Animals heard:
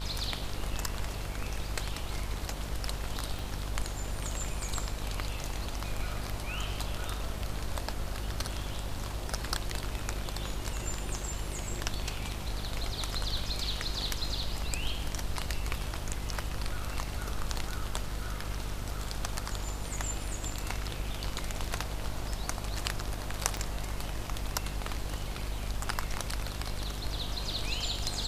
American Crow, American Robin, Blackburnian Warbler, Great Crested Flycatcher, Ovenbird, Red-eyed Vireo